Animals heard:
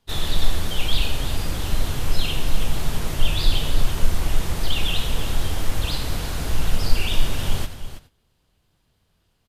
Hairy Woodpecker, Red-eyed Vireo